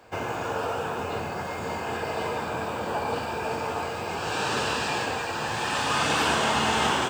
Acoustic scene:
residential area